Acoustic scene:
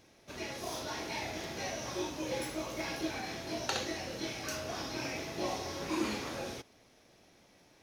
restaurant